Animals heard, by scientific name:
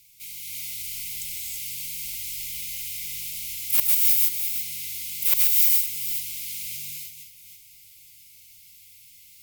Ephippigerida areolaria